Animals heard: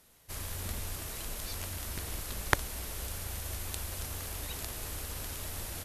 Hawaii Amakihi